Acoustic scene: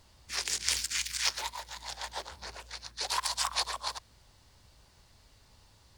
restroom